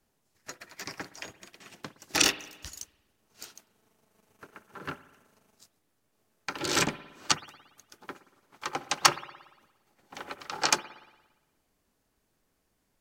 Fiddling with a door lock, with multiple attempts which some fails.